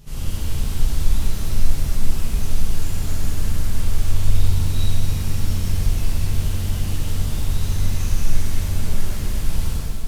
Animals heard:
American Robin, Eastern Wood pewee